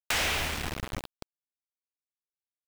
Concrete Entrance Tunnel 3
This is a free recording of the entrance tunnel to the subway station in masmo :)